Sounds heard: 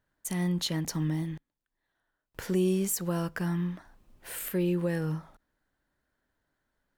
female speech and woman speaking, speech, human voice